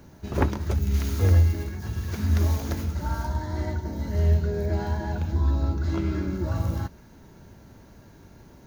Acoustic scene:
car